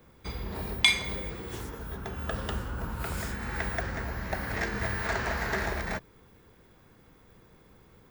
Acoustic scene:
cafe